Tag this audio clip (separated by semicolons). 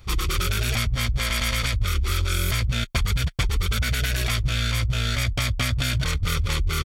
music; melody; 8-bit; video; samples; hit; synth; synthesizer; chords; drums; sounds; game; drum; loop; awesome; sample; loops; digital